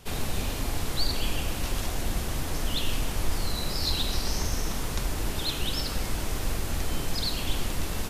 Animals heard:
Black-throated Blue Warbler, Red-eyed Vireo